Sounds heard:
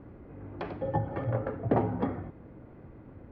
cutlery dishes, microwave